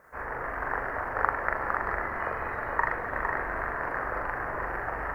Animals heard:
Black-capped Chickadee